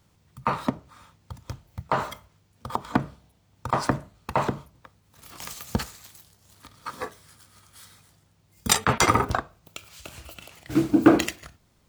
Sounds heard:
cutlery dishes